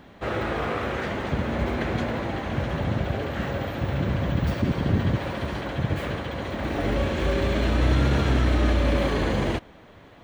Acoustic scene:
street